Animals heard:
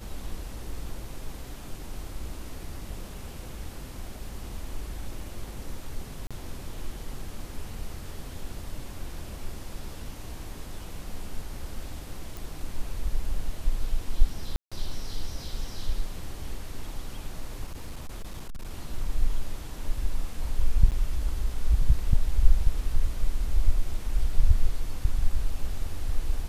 Ovenbird